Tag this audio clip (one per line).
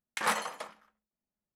break
broken
bucket
crumble
glass
pottery
shatter
smash
smashed